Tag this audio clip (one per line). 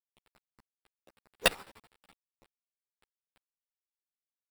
golf
small-hollow
small-ball
hitting-a-golf-ball
golf-club
golf-ball-hit
golfing
clup
hollow
small-object-hit
striking-a-small-object